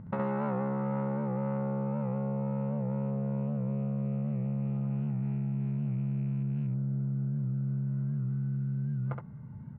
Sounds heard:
guitar, plucked string instrument, musical instrument, music